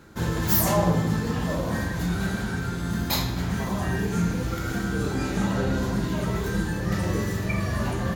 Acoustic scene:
restaurant